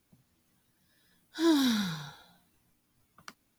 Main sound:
sigh